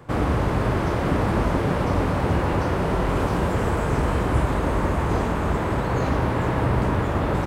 Medellin City Atmosphere Stereo
Ambience o atmosphere from Medellin with cars passing by and the city-noise Stereo. Recorded with Zoom H3-VR.
Atmosphere, City-Sound, Urban, Ambience, City-Noise